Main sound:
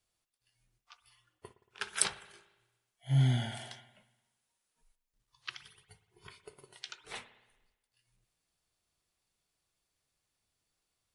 speech